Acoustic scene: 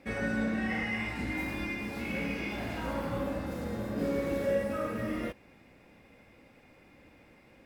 cafe